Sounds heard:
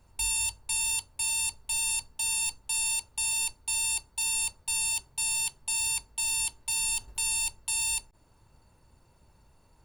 alarm